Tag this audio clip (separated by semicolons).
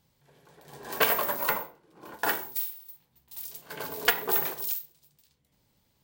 carol; chain; christmas; dragging; dropping; rattling; xmas